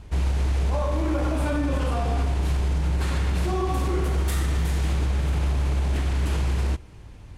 110807-factory hall
07.08.2100: eighth day of the ethnographic research about truck drivers culture. Oure in Denmark, fruit-processing plant, loading hall with two loading rap. Loading redcurrant. Sound of tractorlift, forklift looking like chariot, conversation between truck drivers.
forklift, hall, squealing, denmark, voices, truck, ambience, buzzing, field-reording, people, conversation, engine, oure, noise, drone